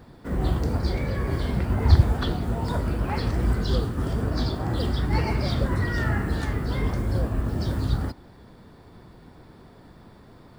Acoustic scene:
park